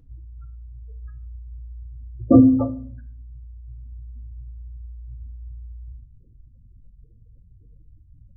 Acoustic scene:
kitchen